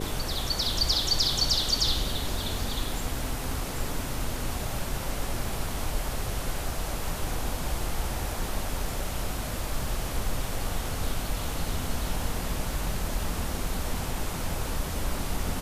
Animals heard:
Ovenbird